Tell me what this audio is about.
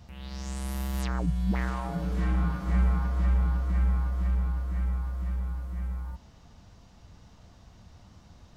Abduction Single Bass
Created bass with Juno 60 (long sample)
bassline, juno